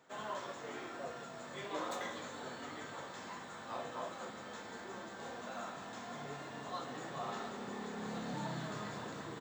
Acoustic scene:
cafe